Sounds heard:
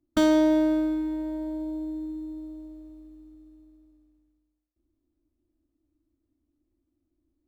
acoustic guitar, guitar, plucked string instrument, musical instrument, music